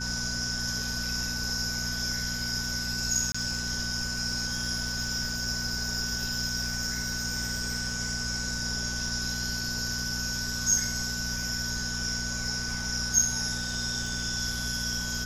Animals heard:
Chestnut-winged Foliage-gleaner, unidentified bird